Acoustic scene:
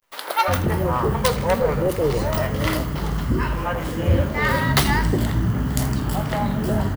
park